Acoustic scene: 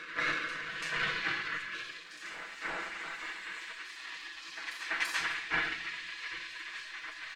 elevator